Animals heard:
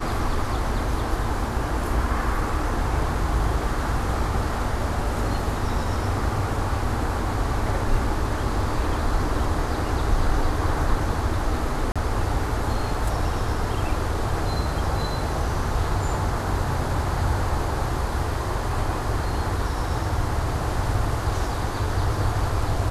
Eastern Towhee, Song Sparrow, Swamp Sparrow, unidentified bird